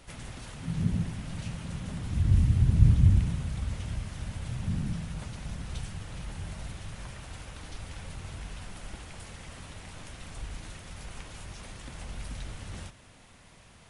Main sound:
rain